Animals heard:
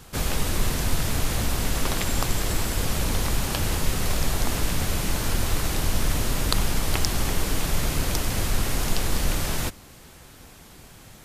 Golden-crowned Kinglet